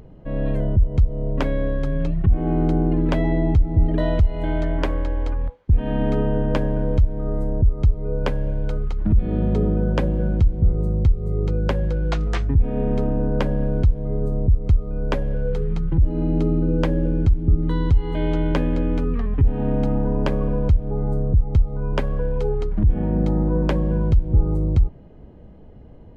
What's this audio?
Glory Hotel (fixed track 55)
Track: 55/100
Genre: Lo-Fi
Fixed track.